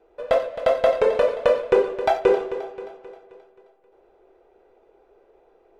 Riff 4 170BPM
pizzicato riff loop for use in hardcore dance music
synth, hardcore, pizz, riff, loop, pizzicato, 170bpm